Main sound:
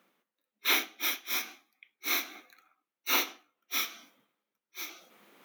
sniff